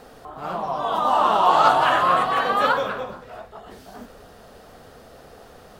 Group of people saying "awwwwww"
According to the urban dictionary: "Awwww" is used to express a sentimental reaction to warm fuzzy experiences. (The number of W's at the end is arbitrary, but at least two or three normally occur in this word.) Also used as an expression of sympathy or compassion.
Sony ECM-99 stereo microphone to SonyMD (MZ-N707)
crowd, group, human, sympathy